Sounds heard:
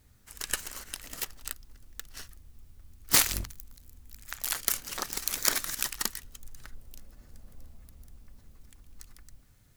crumpling and crinkling